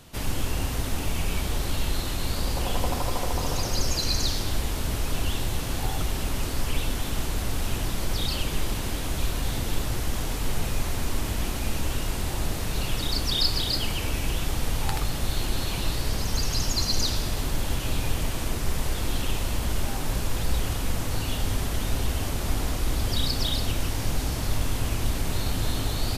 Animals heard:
Black-throated Blue Warbler, Chestnut-sided Warbler, Mourning Warbler, Red-eyed Vireo